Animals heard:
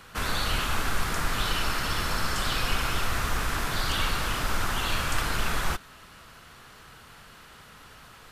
Eastern Chipmunk, Pine Warbler, Red-eyed Vireo